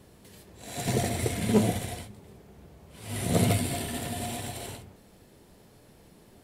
Sliding Chair
Dragging a chair along a smooth floor. Recorded with a ZOOM H2N.
slide, scraping, chair